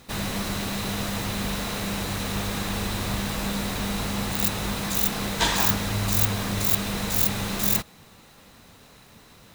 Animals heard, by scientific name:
Rhacocleis baccettii